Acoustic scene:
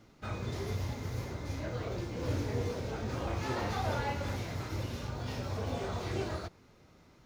crowded indoor